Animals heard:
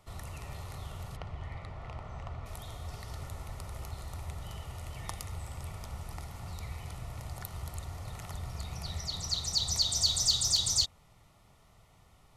Gray Catbird, Ovenbird